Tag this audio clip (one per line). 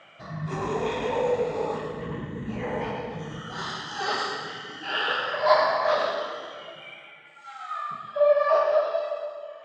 Alien
Attack
Creature
Effect
Fantasy
Ghost
growl
halloween
Horror
Monster
Mystery
Roar
Scary
Scream
Vocal
Voice
Zombie